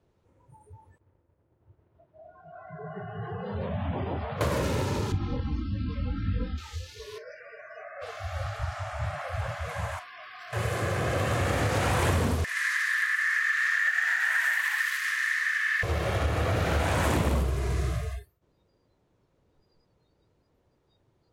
00 - Car across
Sound of cars on the road in suburb.
car, winter, tires, driveby